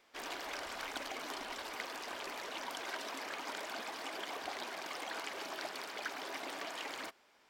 Babbling Brook 01
30 sec clip of the babbling East Allen river running over rocks in Northumberland, England. Taken from HD video recorded using Canon DSLR 3rd June 2017